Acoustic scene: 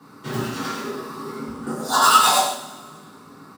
restroom